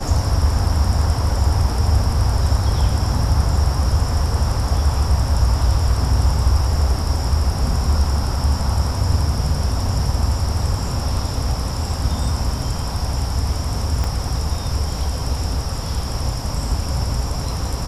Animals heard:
Black-capped Chickadee